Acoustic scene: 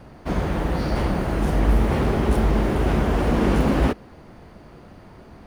subway station